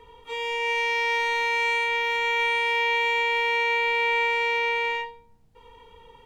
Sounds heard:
bowed string instrument, musical instrument, music